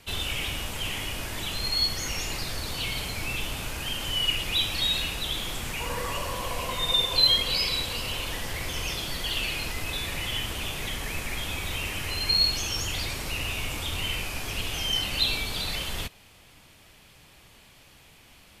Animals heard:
American Robin, Hermit Thrush, Hermit Warbler